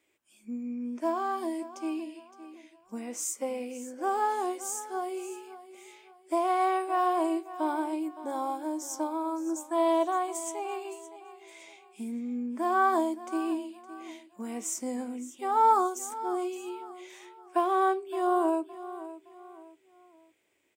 Siren Song
I little tune I came up with one day but I don't plan on developing any further.
sing, song, siren, singing